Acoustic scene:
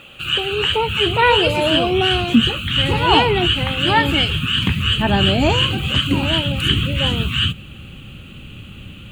park